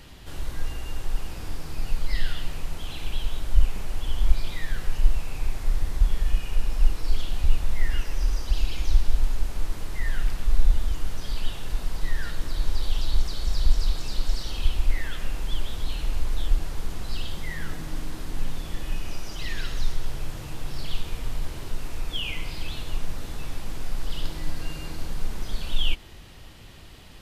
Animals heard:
Chestnut-sided Warbler, Ovenbird, Pine Warbler, Red-eyed Vireo, Scarlet Tanager, Veery, Wood Thrush